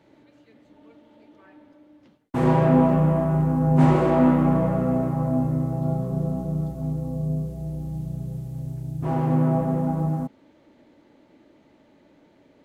St. Petersglocke.
This is the largest bell of kolner dom, in germany,videotaped and edited to make it sound(record it the video myself with a blackberry phone!)
bell, cologne, glocke